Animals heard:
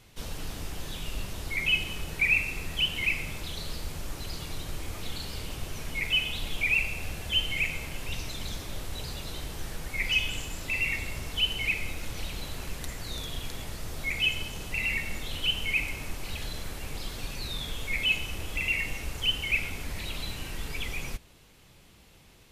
American Robin, Red-winged Blackbird